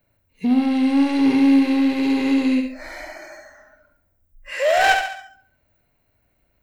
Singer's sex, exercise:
female, long tones